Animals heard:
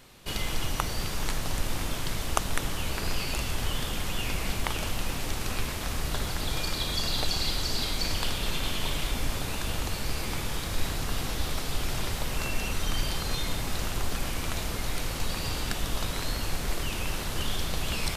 Black-throated Green Warbler, Eastern Wood pewee, Hairy Woodpecker, Hermit Thrush, Ovenbird, Scarlet Tanager